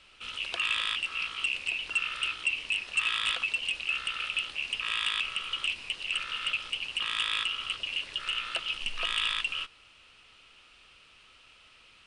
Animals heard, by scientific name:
Scinax perereca, Sphaenorhynchus surdus